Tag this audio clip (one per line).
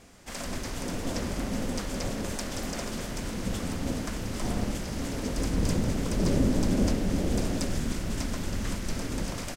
weather
thunder
atmosphere